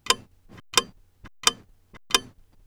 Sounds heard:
tick-tock, clock, mechanisms